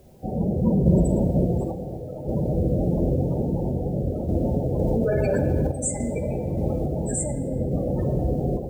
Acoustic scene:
subway